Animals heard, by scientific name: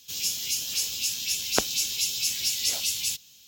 Cryptotympana takasagona